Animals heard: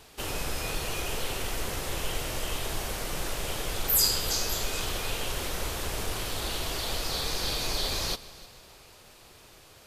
Black-throated Green Warbler, Ovenbird, Red-eyed Vireo, Tufted Titmouse, Unknown Mammal